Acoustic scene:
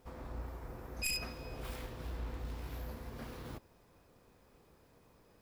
elevator